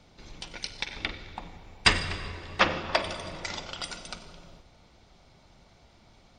Clattering Keys 04 processed 01
clattering, metal, rattle, rattling, shake, shaked, shaking